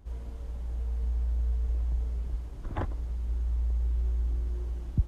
White Noise
Radio, effect, sample, White